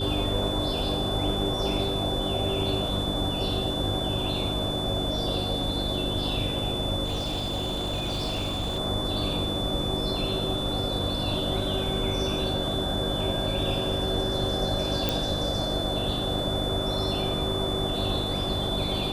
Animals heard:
Ovenbird, Red-eyed Vireo, Scarlet Tanager, Veery